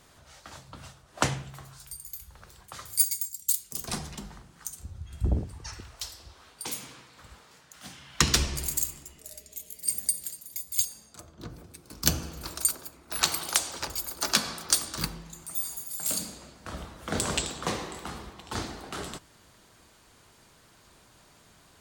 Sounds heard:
door open close, footsteps, keychain